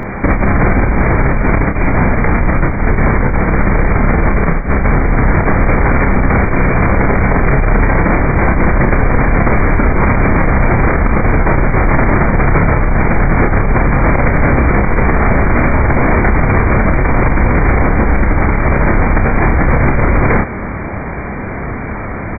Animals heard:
Blue-headed Vireo, Brown Creeper